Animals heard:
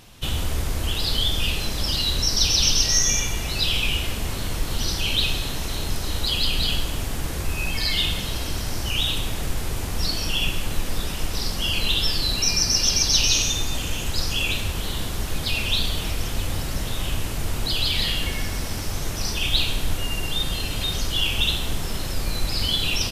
Black-throated Blue Warbler, Hermit Thrush, Ovenbird, Red-eyed Vireo, Wood Thrush